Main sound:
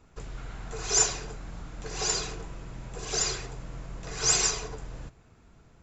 slide rail